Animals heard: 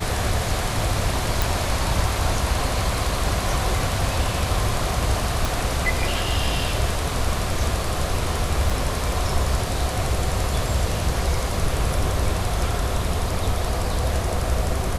Red-winged Blackbird